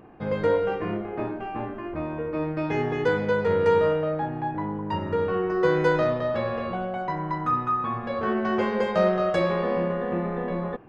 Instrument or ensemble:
solo piano